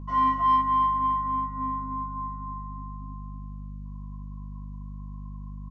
Recorded bell processed to use as an instrument.
I took this sample into Melodyne and moved all of its frequencies into "C" range. This gets rid of harmonics and makes the sample well-suited to use as a musical instrument.
I prefer the original sample for some purposes. Unprocessed, it has a richer sound. And I also truncated to get rid of a tricky bit I couldn't fix. And I combined stereo tracks into mono, since that works better for an instrument where one wants to control panning inside of a composition.
So as a pure sound effect, I recommend the original. This version is just useful as an instrument.
bell, clang, instrument, melodic